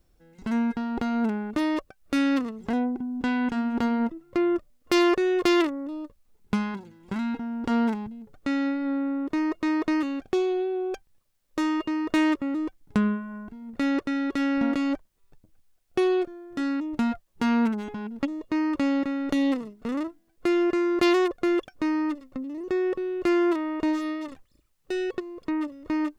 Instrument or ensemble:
acoustic guitar